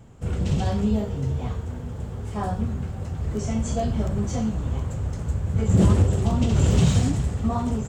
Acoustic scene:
bus